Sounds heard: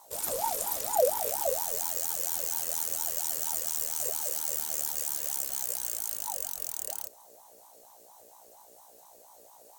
bicycle, vehicle